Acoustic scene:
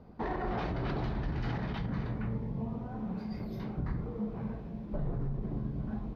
elevator